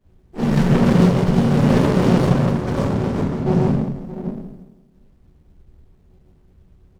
Plastic ball rolling 2
A small plastic ball (hard plastic) rolling on my kitchen floor. I believe it is a stress ball. The rolling of the ball was achieved with the help of a dear friend.
ball, floor, Plastic, rolling, stressball, toy